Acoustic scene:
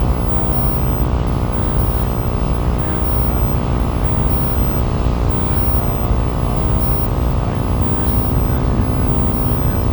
bus